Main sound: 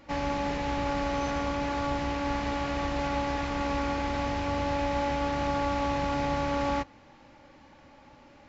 fan